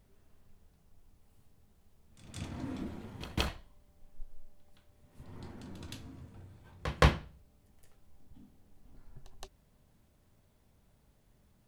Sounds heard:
drawer open or close, domestic sounds and home sounds